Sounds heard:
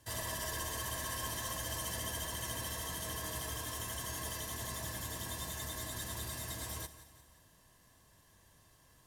sawing, tools